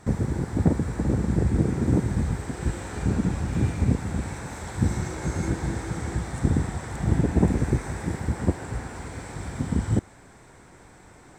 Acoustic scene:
street